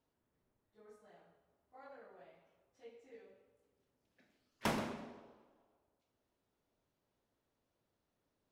A metal door slam in empty staircase.
slam, door, window